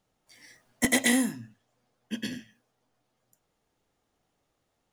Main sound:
throat clearing